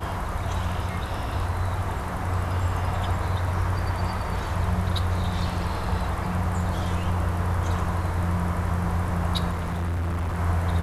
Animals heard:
Common Grackle, Red-winged Blackbird, Song Sparrow